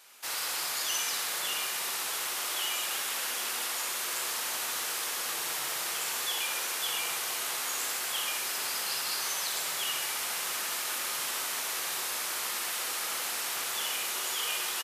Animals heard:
American Robin, Black-throated Gray Warbler